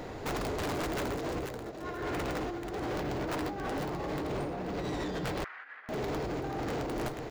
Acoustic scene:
crowded indoor